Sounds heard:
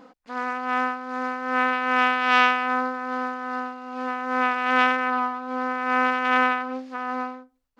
trumpet, brass instrument, musical instrument, music